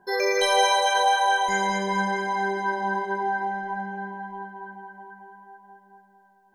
Mission Successful
positive, awesome, success, win, successful